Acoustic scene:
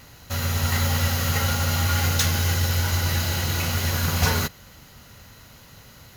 restroom